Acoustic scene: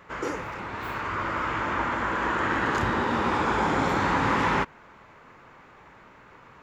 street